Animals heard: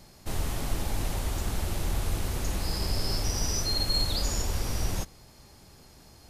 Black-throated Green Warbler